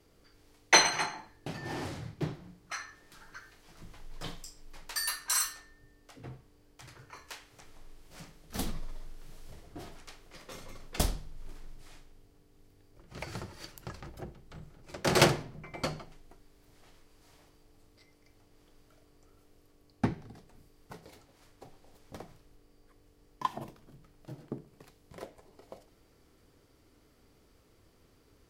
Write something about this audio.
STE-010 cooking espresso
preparing a brikka espresso cooker and putting it on an electric stove. moving around in the kitchen, taking a porcelain cup from the board, putting it on the toaster for pre-heating. recorded with zoom h2. no postproduction.
coffee, cooker, water, kitchen, dripping, preparation